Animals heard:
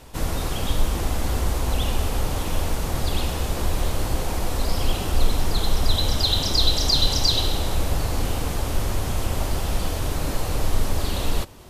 Ovenbird, Red-eyed Vireo